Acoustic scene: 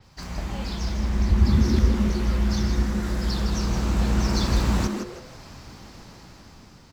residential area